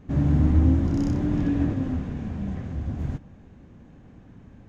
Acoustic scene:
bus